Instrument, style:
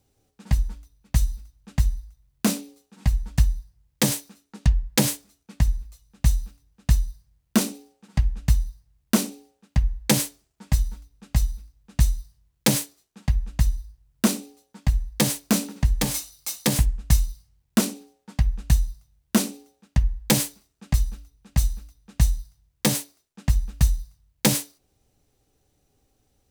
drum kit, hiphop